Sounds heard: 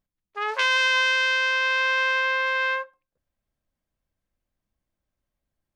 trumpet, brass instrument, musical instrument, music